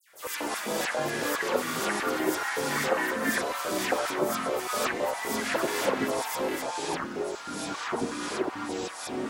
120bpm loop reversed
Extract from my old and unused record, then reversed and bars rearranged to match original position. Bass, drums, synth.
120 bpm, 4 bars, loops almost perfectly.
120bpm, loop